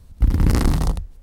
The sound of scratching my couch.
scratching, Sound-Design